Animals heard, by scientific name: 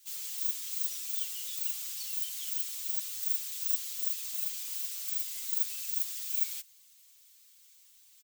Platycleis albopunctata